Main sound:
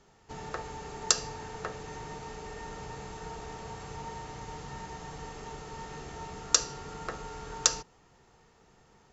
valve